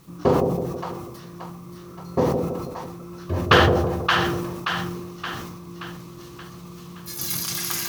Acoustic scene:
kitchen